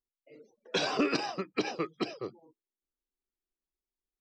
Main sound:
cough